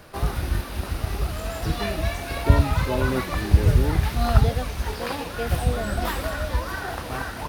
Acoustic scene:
park